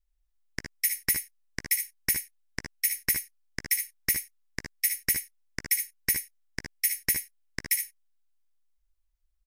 Sincopa suave(ejercicio1)
Sonido con sincopa suave